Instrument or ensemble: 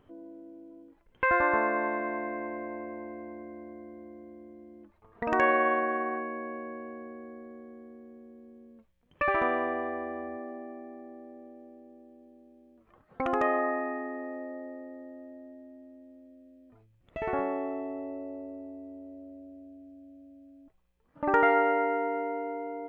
electric guitar